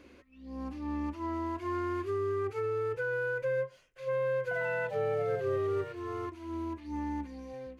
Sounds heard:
wind instrument and woodwind instrument, musical instrument, music